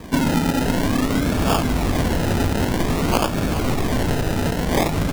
walking in snowstorm
steps, footstep, snowstorm, cold, snow, walk, walking, wind, footsteps